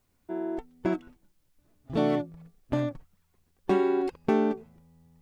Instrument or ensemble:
acoustic guitar